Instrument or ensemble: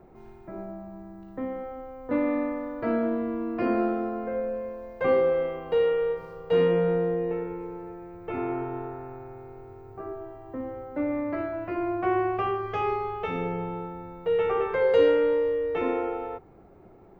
solo piano